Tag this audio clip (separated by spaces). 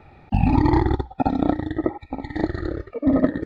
any thing Fits dragons dinosaurs